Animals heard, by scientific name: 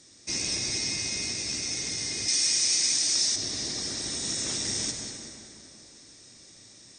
Psaltoda plaga